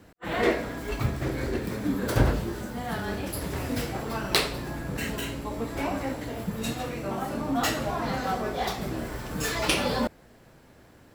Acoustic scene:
cafe